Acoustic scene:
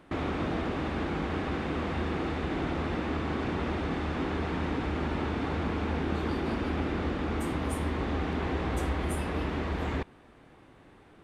subway